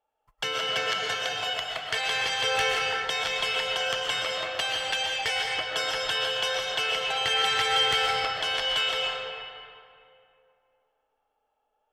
Funky Electric Guitar Sample 12 - 90 BPM
Recorded using a Gibson Les Paul with P90 pickups into Ableton with minor processing.
electric, funk, guitar, rock, sample